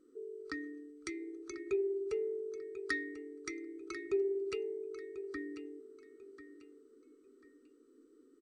Kalimba (easy melody 2)
A cheap kalimba recorded through a condenser mic and a tube pre-amp (lo-cut ~80Hz).
instrument, ethnic, piano, kalimba, african, melody, thumb-piano, loop, thumb